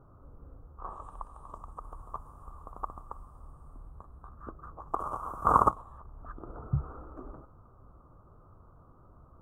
Aerosol can is nearly empty
a sound of an aerosol can that's nearly empty
aerosol, puff, push